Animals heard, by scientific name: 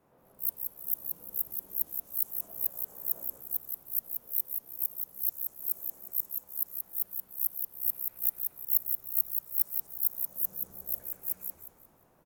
Zeuneriana abbreviata